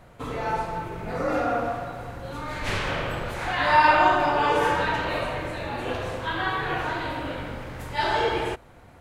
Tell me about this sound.
hall ambience
Ambience of a echoey open space shared between a few small stores
ambience, ambient, building, conversation, crowd, echo, mall, people, room, store, talking, tone